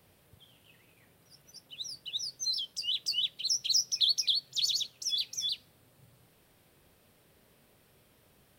An indigo bunting vocalizing on the mountain
avian, bird, birding, birds, bunting, call, calling, chirp, field-Recording, indigo, Indigo-bunting, nature, tweet, vocalizing